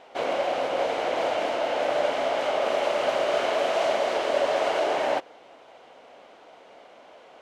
Interior of BART (Bay Area Rapid Transit) commuter train on a northbound train leaving from San Francisco International Airport (SFO). The recording was made in the middle of a mostly empty car, with the left channel oriented to the front and right oriented to the rear, It starts just past the San Bruno station and ends at the Colma Station (this includes one stop, at South San Francisco). This clip includes sections in tunnels (which are the loudest) above ground (relatively quiet) at at stations (with announcements). There is a small amount of passenger chatter audible during the station stops. Recorded with a hand-held Nagra ARES-M, with the green-band clip-on XY microphone.